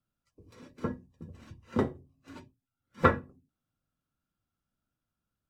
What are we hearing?
Toilet-Tank Lid Move-03
This is the sound of the lid of a toilet tank being dragged along the tank.
ceramic, drag, grind, grinding, scrape, scraping, toilet